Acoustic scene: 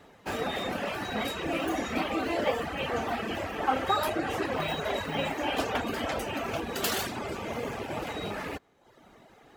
subway station